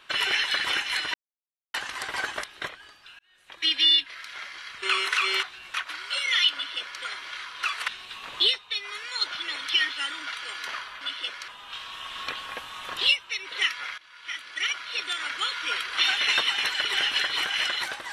truck toy 191210
19.12.2010: about. 20.40. speaking and moving truck toy. Carrefour supermarket in Poznan. Franowo Commercial Center in Poznan.